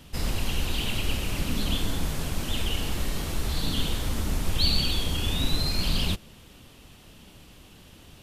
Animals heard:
American Robin, Eastern Wood pewee, Red-eyed Vireo